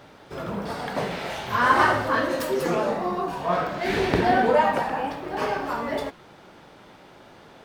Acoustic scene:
crowded indoor